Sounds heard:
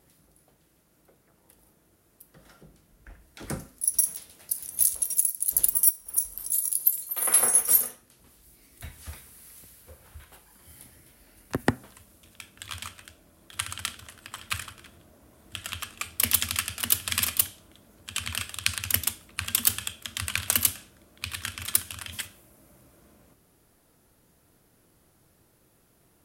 door open close, footsteps, keyboard typing, keychain